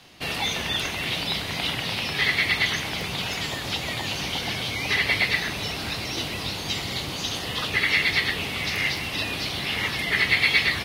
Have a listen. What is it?
Frogs croaking in a beaver creek Northern Switzerland.
Astbury, birds, Croak, croaking, field-recording, frog, frogs, marsh, nature, night, pond, swamp, toads